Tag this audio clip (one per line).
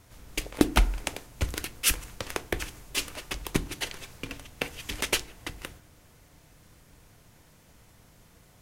dancing
percussive
hard-surface
bare-feet
Feet